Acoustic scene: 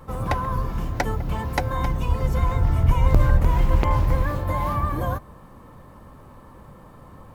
car